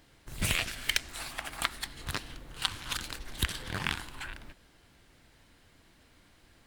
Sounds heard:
crumpling and crinkling